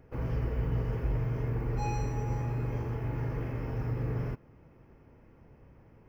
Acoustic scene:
elevator